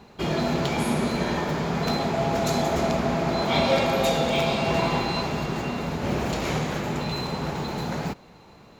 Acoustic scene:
subway station